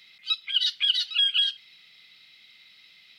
samples in this pack are fragments of real animals (mostly birds)sometimes with an effect added, sometimes as they were originally
funny, sonokids-omni